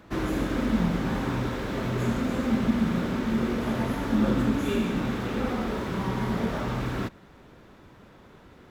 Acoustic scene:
cafe